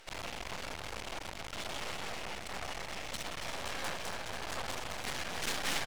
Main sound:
train